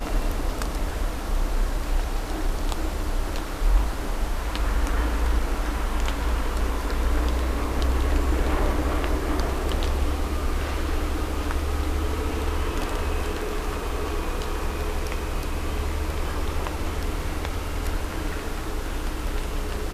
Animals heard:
Red-winged Blackbird